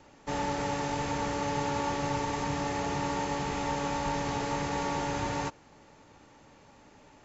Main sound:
fan